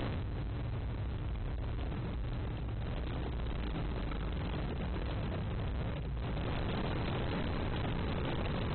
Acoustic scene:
car